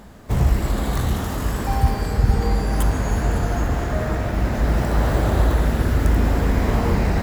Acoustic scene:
street